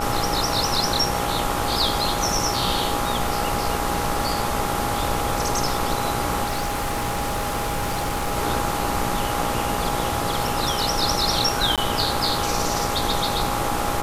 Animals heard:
Fox Sparrow, MacGillivray's Warbler, Mountain Chickadee, Mountain Quail, Western Tanager